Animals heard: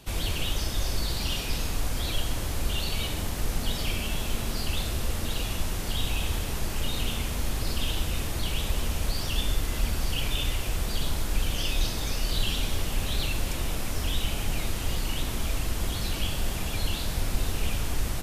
Indigo Bunting, Red-eyed Vireo